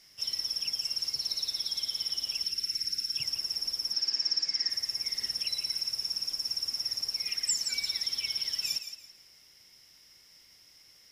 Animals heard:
Red-backed Scrub-Robin